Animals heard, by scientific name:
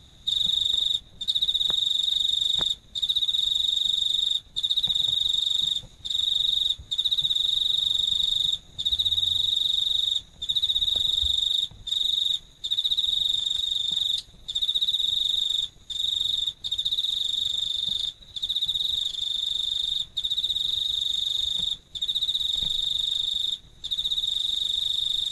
Teleogryllus commodus